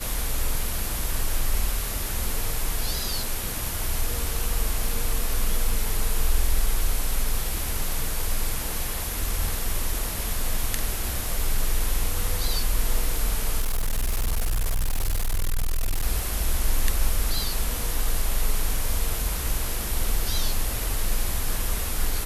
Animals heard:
Hawaii Amakihi